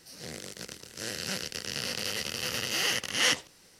Creepy Shoe Sound
shoe, creepy